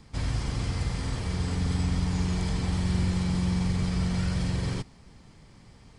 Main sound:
lawn mower